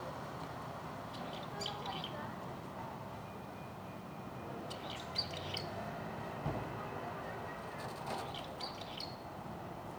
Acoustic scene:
residential area